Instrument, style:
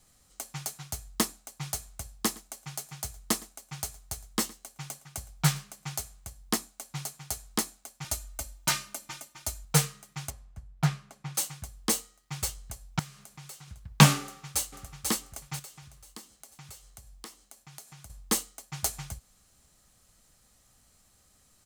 drum kit, funk